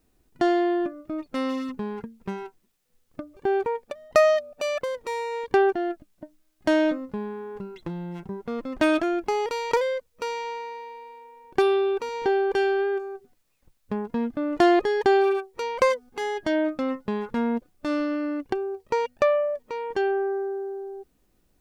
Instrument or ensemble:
acoustic guitar